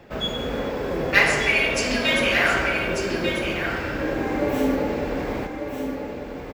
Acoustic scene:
subway station